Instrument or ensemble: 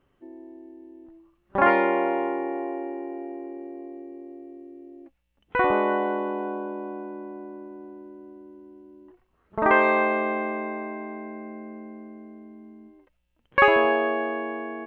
electric guitar